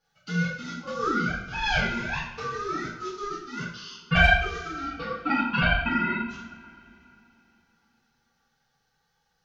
Robot sound effects.